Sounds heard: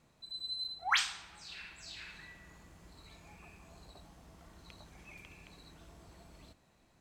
bird, wild animals, animal